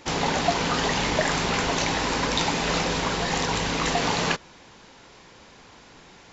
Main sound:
pump